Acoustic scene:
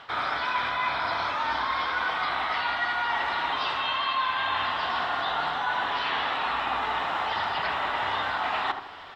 residential area